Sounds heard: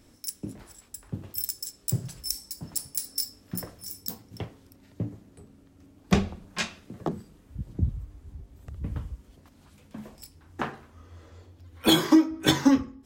door open close, footsteps, keychain